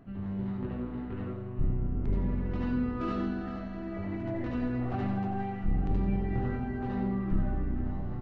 Output from an Analog Box 2 circuit I built that is rather simple in its approach to almost everything. This is a follow-up to ElvenRecoveryBot3_Output_A, which I realized too late actually sounds overly compressed, despite not really having any compression happening in the circuit. So this version is a bit more balanced. The rest here is from the description of the earlier one, mostly.
It almost sounds like some people singing to very simple accompanying bass and, well, something like a plucked string instrument, I don't know exactly what. It isn't trying to sound like anything in particular, but still sounds kind of interesting. The worst part is that it gets kind of boring when the chord root doesn't change for multiple bars (it's controlled by low frequency oscillators and some randomness). Anyway, I posted an earlier version of this on the ABox2 group mailing list (google groups) in May, 2021. But this one's output was post-processed in Cool Edit Pro just to spruce it up.